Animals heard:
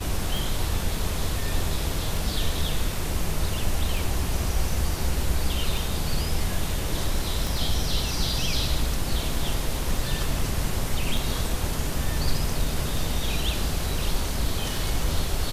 Blue Jay, Eastern Wood pewee, Ovenbird, Red-eyed Vireo